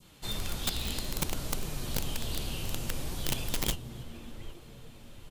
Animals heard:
American Crow, Eastern Wood pewee, Hermit Thrush, Red-eyed Vireo, Rose-breasted Grosbeak